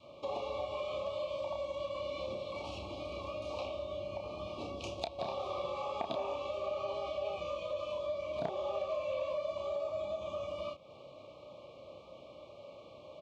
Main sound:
mosquito